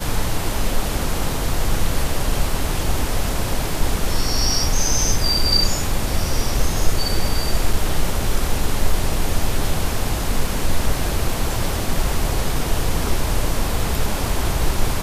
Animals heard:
Black-throated Green Warbler